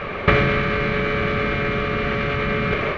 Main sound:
pump